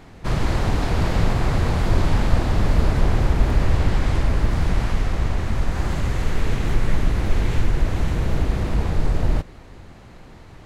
porto 22-05-14 waves during a storm, wind, walking
Breaking waves in a stormy day with wind, sand beach. Walking away with changes in soundscape
atlantic, beach, binaural, field-recording, ocean, rock, sand, sea, sea-side, spring, storm, surf, tide, water, wave, waves, wind